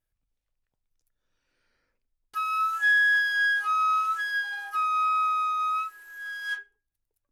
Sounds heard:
wind instrument and woodwind instrument, musical instrument, music